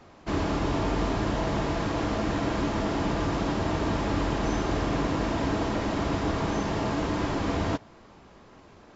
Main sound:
fan